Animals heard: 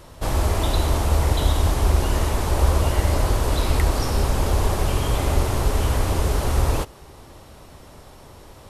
Gray Catbird